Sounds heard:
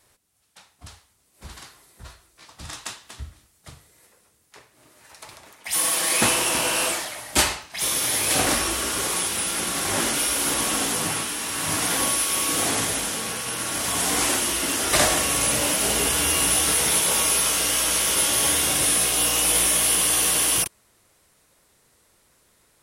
footsteps, vacuum cleaner